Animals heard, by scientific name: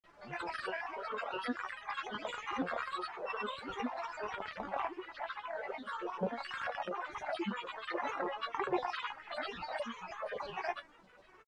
Boana raniceps, Dendropsophus minutus, Leptodactylus labyrinthicus, Phyllomedusa sauvagii, Physalaemus albonotatus, Scinax fuscovarius